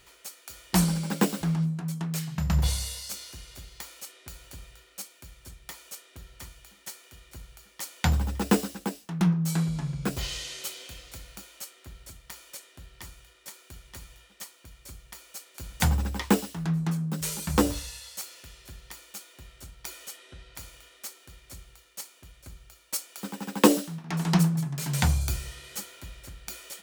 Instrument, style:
drum kit, latin